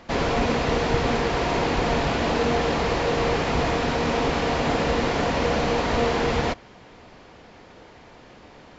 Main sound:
fan